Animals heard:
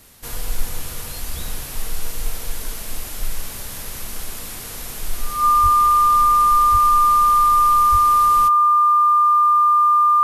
Hawaii Amakihi